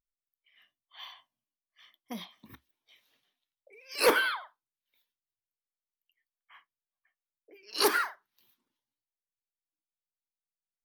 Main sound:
sneeze